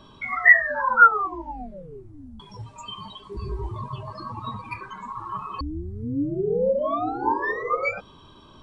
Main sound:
bird chirp